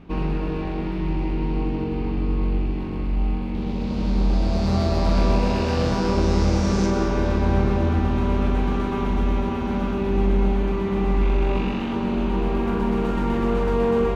Dark Myst Synth Cyber Poly Drone Sci-fi Thriller Scary Atmo Ambient Cinematic Film Movie Surround